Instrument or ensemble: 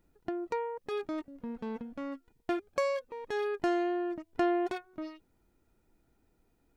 acoustic guitar